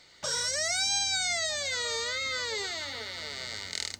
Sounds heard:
squeak, door, domestic sounds and home sounds